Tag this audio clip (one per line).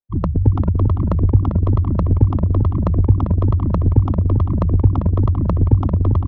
techno
loop